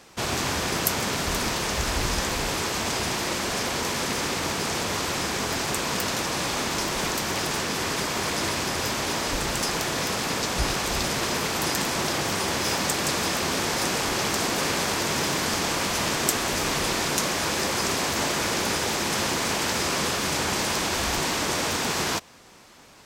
Rain Storm - (Evosmos - Salonika) 01:51 21.09.11
Heavy Rain Storm in Evosmo-Thessaloniki (part 2). I used the ZOOM Handy Recorder H2 (open window of my apartment). Making use the Adobe Audition 3 to edit the file. Enjoy.
Ambient, Environment, Natural, Rain, Relax, Storm, Water